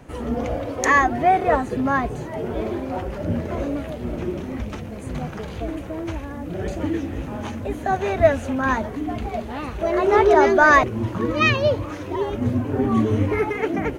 dec2016 Naiwasha Lake Slum ambient Kenya
Naiwasha Lake Slum ambient
Lake, Naiwasha